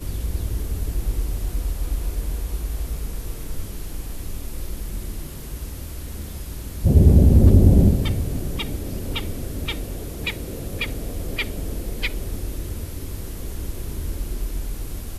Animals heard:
Erckel's Francolin, Eurasian Skylark